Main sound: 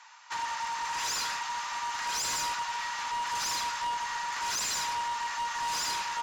slide rail